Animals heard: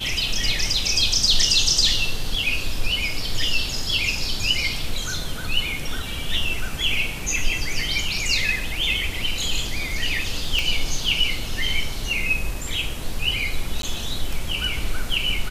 American Crow, American Robin, Chestnut-sided Warbler, Ovenbird, Rose-breasted Grosbeak, Veery